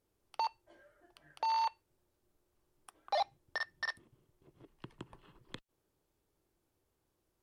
Recording of buttons of a Motorola 2-way radio with a low battery being pushed obnoxiously.
Recorded with a cheap condenser microphone into a DELL notebook with an external soundcard.